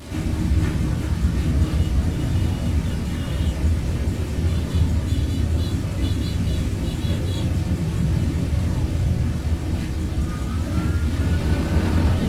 over 3 minutes of loud motorcycles streaming by revving their engines plus sirens and horns during an insane motorcade of bikes and choppers that temporarily took over streets of the Westside Highway. Sirens are not police but are from bikes in the motorcade. Includes people talking and crowd noise in the background, some distant helicopter and followed up by some very relaxing chimes in the park that's adjacent the Highway. Recorded September 2022.
This recording was done with binaural mics, and will sound best on headphones.
File was edited for fade in/out, hi pass filter